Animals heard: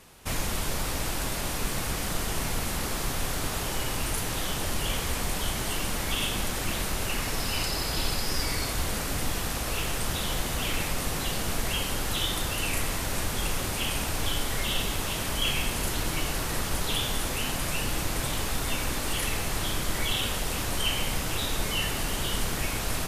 Black-headed Grosbeak, Hermit Thrush, Orange-crowned Warbler